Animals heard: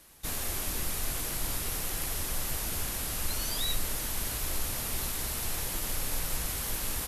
Hawaii Amakihi